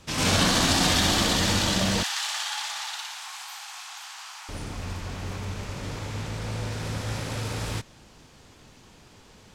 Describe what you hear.
traffic heavy under Brooklyn bridge
heavy, bridge, Brooklyn, traffic, under